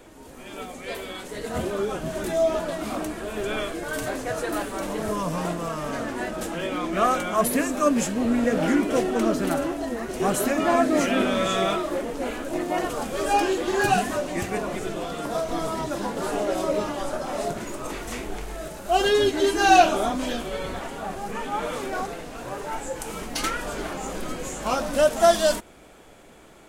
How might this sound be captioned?
stallholders sell their stuff
recorded Turkey/Istanbul/Salı Pazarı/
baran gulesen
bazaar, stallholder